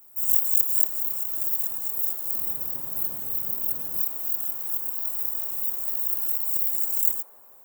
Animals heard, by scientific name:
Pseudochorthippus parallelus